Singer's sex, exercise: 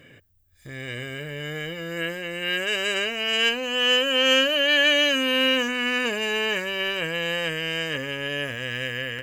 male, scales